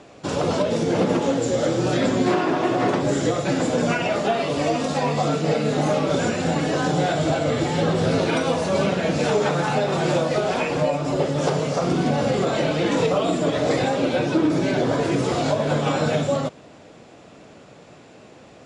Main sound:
speech